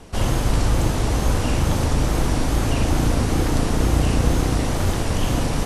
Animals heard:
Boat-billed Flycatcher